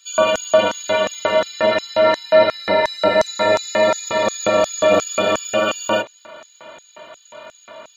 THE REAL VIRUS 06 - BELL DRONE - G#3
Drone bell sound. Ambient landscape. All done on my Virus TI. Sequencing done within Cubase 5, audio editing within Wavelab 6.